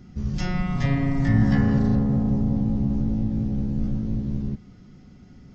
Guitar drone
artificial, drone, guitar, multisample, string